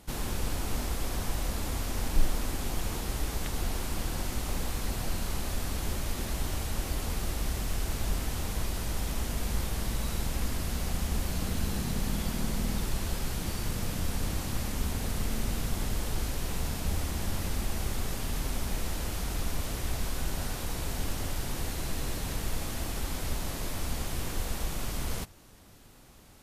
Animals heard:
Winter Wren